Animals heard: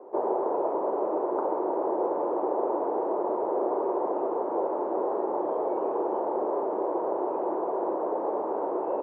Hermit Thrush, Ovenbird, Red-eyed Vireo